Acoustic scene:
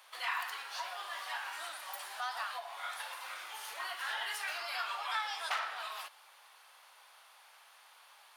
restaurant